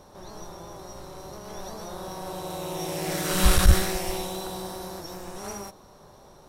UAS Drone Pass 02
Recording of a drone flying by. Recorded with a Tascam DR-40
DJI, drone, field-recording, fly-by, Phantom-4-Pro, UAS